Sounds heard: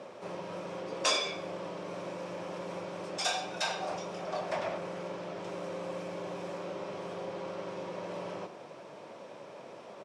cutlery dishes, microwave